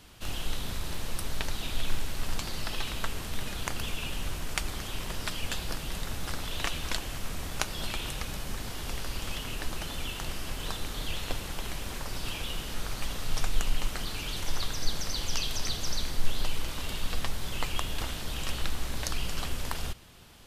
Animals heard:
Ovenbird, Red-eyed Vireo